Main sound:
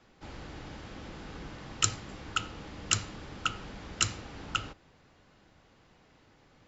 valve